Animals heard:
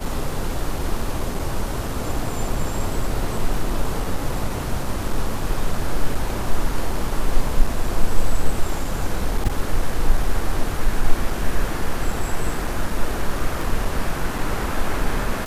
Golden-crowned Kinglet